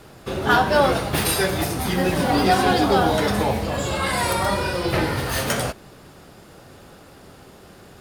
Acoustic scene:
restaurant